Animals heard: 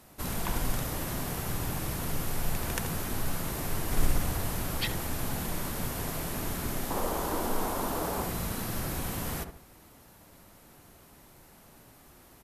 Gray-crowned Rosy-Finch